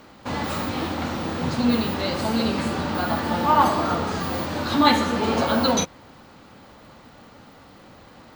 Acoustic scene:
crowded indoor